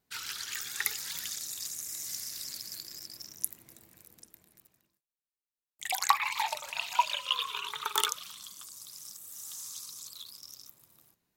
Sparkling water (Badoit) in a glass.
glass, noise, sound, water